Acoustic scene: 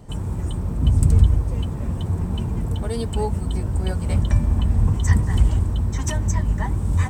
car